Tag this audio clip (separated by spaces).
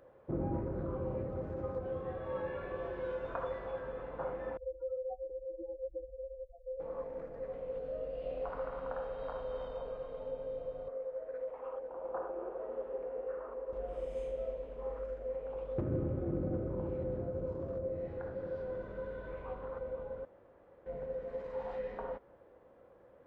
Ambient atmo atmossphere background cold crack Creep Creppy cubase dark game ghost granular halion haunted horrific Horror movie moving padshop sounddesign terrific video